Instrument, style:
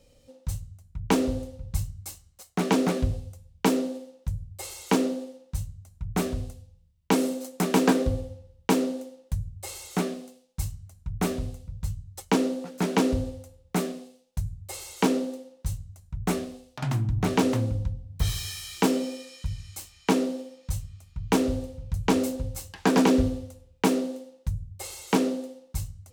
drum kit, funk